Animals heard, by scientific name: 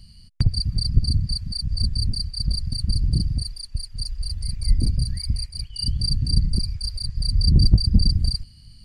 Gryllus campestris